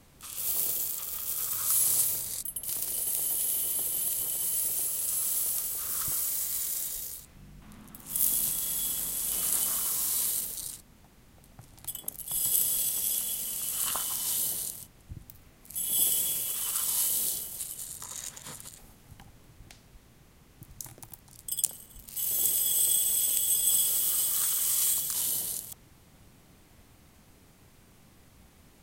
Pouring rice on a clay pot
Pouring heaps of rice on a ceramic pot.
adpp, bottle, ceramic, clay, cup, pottery, pour, rice, sand